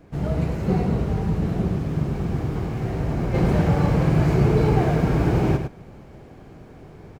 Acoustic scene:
subway